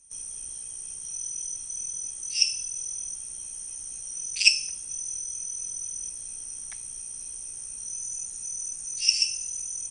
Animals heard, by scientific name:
Dendropsophus minutus